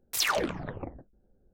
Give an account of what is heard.
Laser water gun shot.